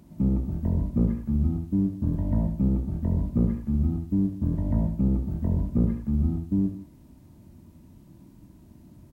funk bass edit
Bass playing through a zoom bass effects system which was then taken
straight into my 4-track tape machine. A funky bassline, intended to be
like an old seventies disco line.
bass, effects, funk, line, processed